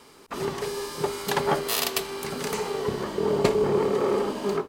Coffee machine - Mechanism 1
Saeco Incanto Delux doing it's thing. Various noises it makes.
buzz, clank, coffee-machine, electro-mechanics, saeco